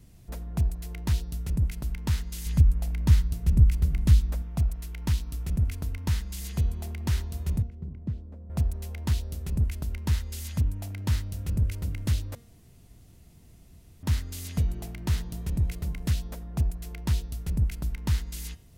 Collide (loopable)
A collection of loop-able sounds from MSFX’s sound pack, “Cassette ‘One’”.
These sounds were sampled, recorded and mastered through the digital audio workstation (DAW), ‘Logic Pro X’. This pack is a collection of loop-able sounds recorded and compiled over many years. Sampling equipment was a ‘HTC Desire’ (phone).
Thank you.
msfx, drop, rave, sad, synth, house, dance, beat, loopable, sound, indie, happy, 80s, glitch-hop, club, 90s, trance, electronic, nostalgic, ambient, dub-step, music, loop, techno, bounce, electro, minimal, drum-loop, drum-kit